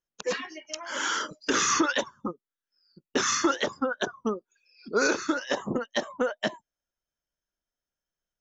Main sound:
cough